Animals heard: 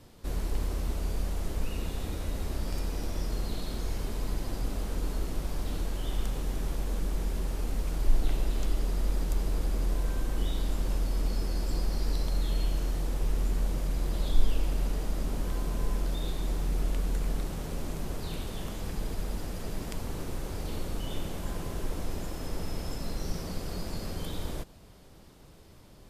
Black-throated Green Warbler, Blue-headed Vireo, Dark-eyed Junco, Yellow-rumped Warbler